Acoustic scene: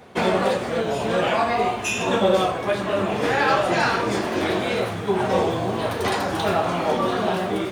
crowded indoor